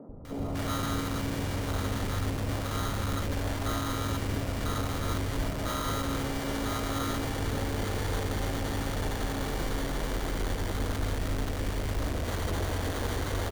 Construction. Continuous engine Small paving roller, low growl, roar. Traffic. Recorded with iPod, Belkin TuneTalk Stereo; no audio compression. Delivery truck passes, 1:20. Engine idle down 1:28. Moderate traffic, cars passing, esp. from 1:38.